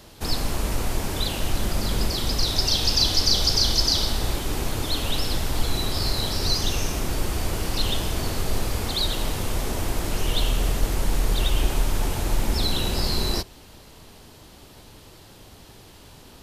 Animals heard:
Black-throated Blue Warbler, Ovenbird, Red-eyed Vireo